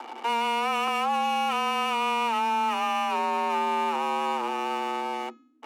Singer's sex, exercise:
male, scales